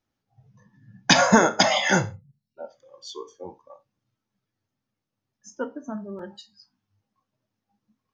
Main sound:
throat clearing